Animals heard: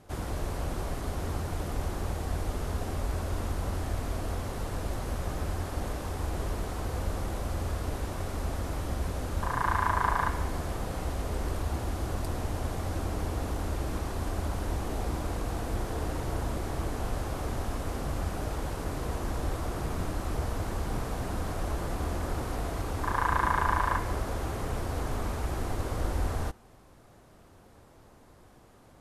unidentified bird